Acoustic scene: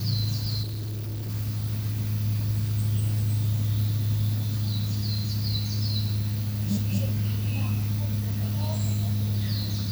park